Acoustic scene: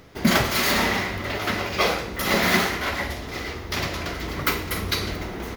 cafe